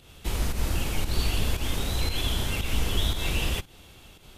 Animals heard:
Eastern Wood pewee, Red-breasted Nuthatch, Red-eyed Vireo, Scarlet Tanager